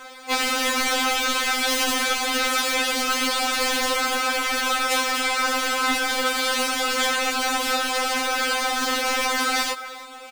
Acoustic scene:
subway